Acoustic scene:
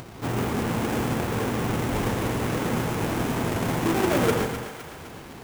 cafe